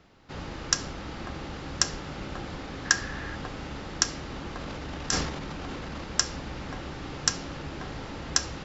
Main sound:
valve